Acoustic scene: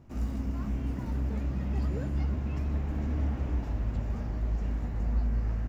park